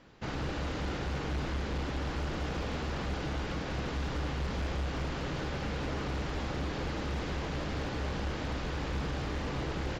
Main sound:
fan